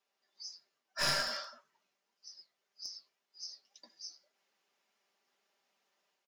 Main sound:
sigh